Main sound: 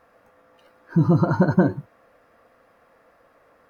laughter